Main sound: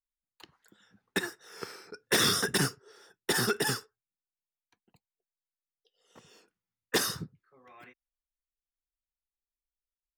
cough